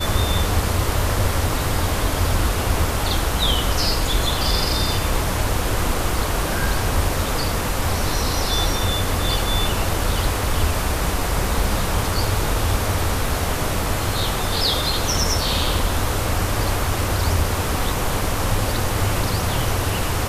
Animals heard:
Dusky Flycatcher, Fox Sparrow, Mountain Chickadee, Mountain Quail, Western Tanager